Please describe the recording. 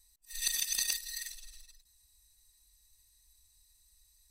Coins in a jar (sped up)
coins shaking in a jar sped up
jar, up, sped